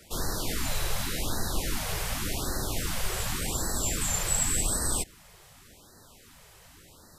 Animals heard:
Golden-crowned Kinglet, Mountain Chickadee